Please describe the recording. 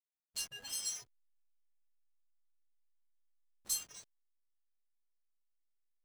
42 Wrench on concrete floor, indoor. 5 impacts
Dropping a 42 wrench on a concrete floor.
RAW file
Recorder: Zoom H6 with XY capsuel